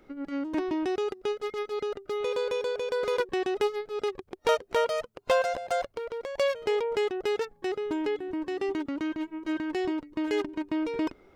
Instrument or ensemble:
acoustic guitar